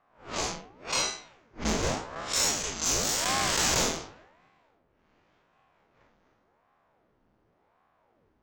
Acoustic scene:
kitchen